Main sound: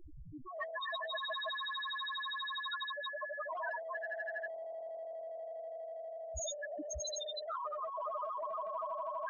sigh